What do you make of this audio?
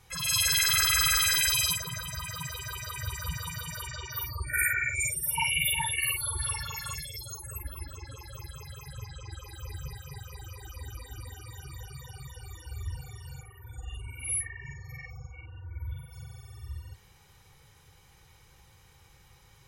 science fiction noise